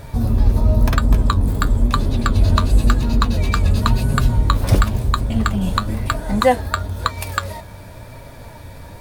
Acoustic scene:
car